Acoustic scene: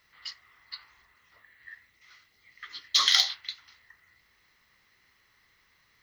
elevator